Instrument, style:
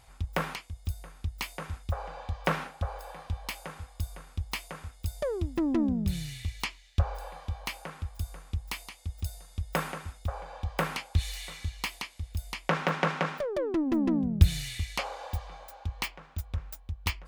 drum kit, rock